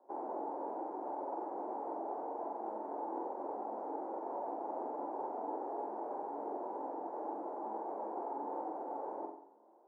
Waterfall in Glacier Park, Montana, USA